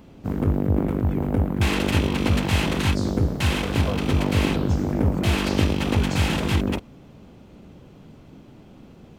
Music Loop 1
One shots and stabs for techno experimental or electronic sounds. Some loops some sound shots.
design, electronic, experimental, granular, groovy, improvised, loop, music, rhythmic, sound, stabs, techno